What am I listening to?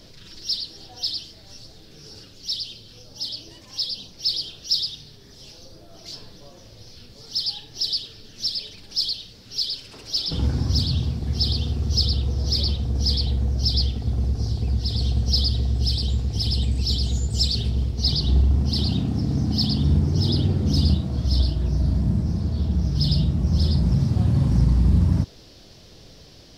bird ambiance with motorcycle
field recording with lots of birds @ a village in Spain.
4th recording in a group of seven.